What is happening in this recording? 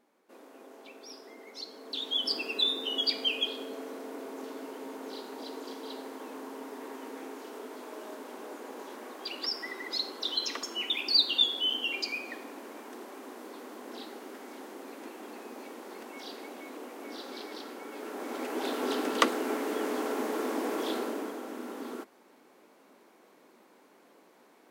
garden warbler02
Close-up song of a Garden Warbler. Some other birds in the background. Recorded with a Zoom H2.
birds, forest, morning, norway, songbird, warbler